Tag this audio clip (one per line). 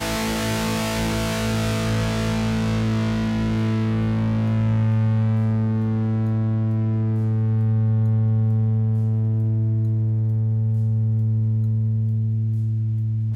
13THFLOORENTERTAINMENT
2INTHECHEST
DUSTBOWLMETALSHOW
GUITAR-LOOPS
HEAVYMETALTELEVISION